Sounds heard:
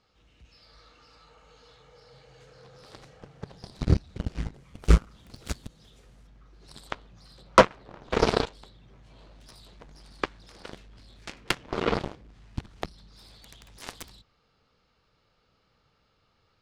footsteps